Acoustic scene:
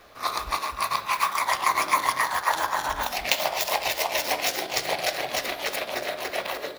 restroom